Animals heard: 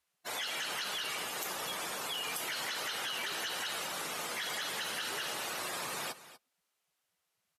American Robin, Steller's Jay